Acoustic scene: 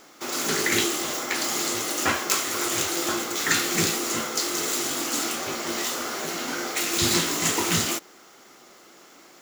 restroom